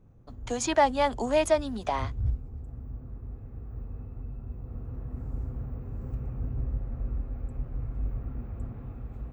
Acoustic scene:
car